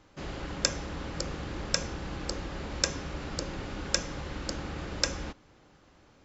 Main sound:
valve